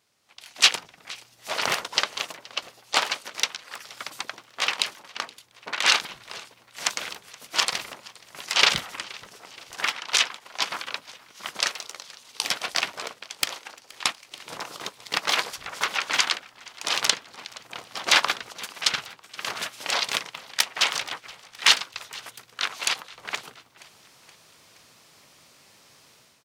paper sheets handling flapping grab pick up
handling, paper, sheets